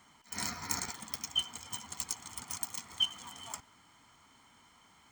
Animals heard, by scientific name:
Platypedia putnami